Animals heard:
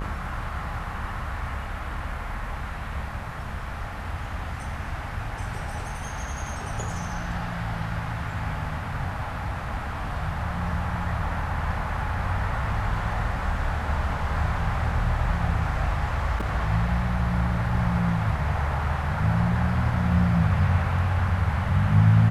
Downy Woodpecker